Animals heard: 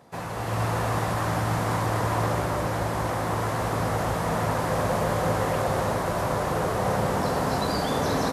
American Goldfinch